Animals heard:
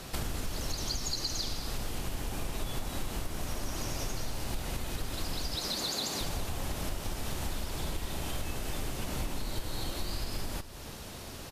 Black-throated Blue Warbler, Chestnut-sided Warbler, Hermit Thrush